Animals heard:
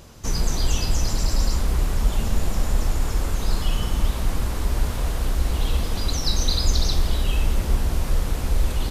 Black-and-white Warbler, Canada Warbler, Nashville Warbler, Red-eyed Vireo